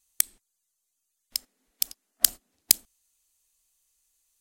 essen mysounds denis
loadstones clicking to each other
object, mysound, germany, Essen